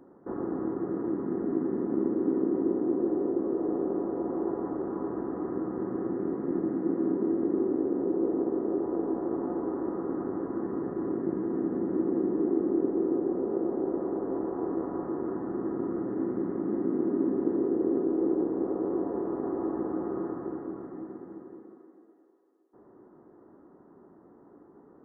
made with vst instruments
ambient, background, bridge, dark, deep, drive, effect, electronic, emergency, engine, futuristic, fx, hover, machine, noise, pad, Room, rumble, sci-fi, sound-design, space, spaceship, starship